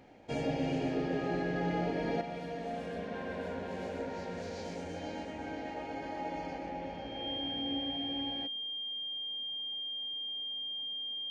A mixture of choirs and synthesised sounds - one of many I have made for use as intros/backgrounds to give an unearthly feel. Part of my Atmospheres and Soundscapes pack which consists of sounds designed for use in music projects or as backgrounds intros and soundscapes for film and games.